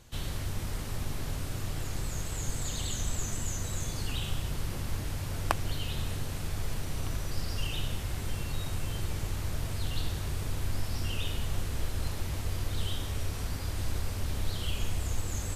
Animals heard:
Black-and-white Warbler, Black-throated Green Warbler, Hermit Thrush, Red-eyed Vireo